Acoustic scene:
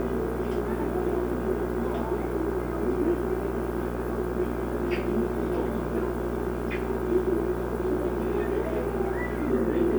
park